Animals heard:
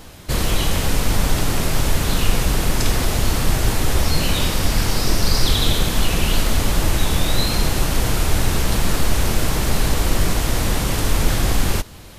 Eastern Wood pewee, Mourning Warbler, Red-eyed Vireo